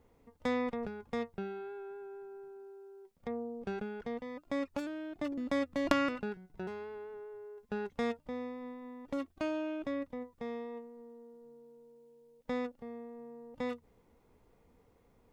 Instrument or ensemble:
acoustic guitar